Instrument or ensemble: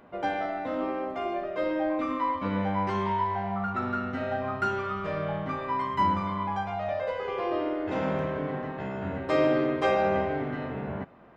solo piano